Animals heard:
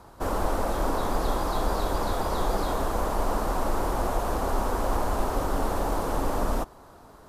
Ovenbird